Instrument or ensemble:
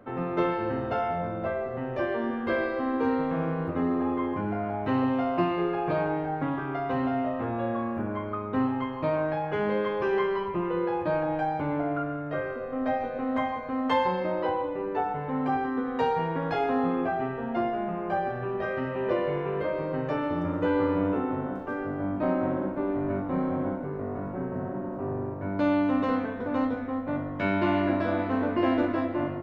solo piano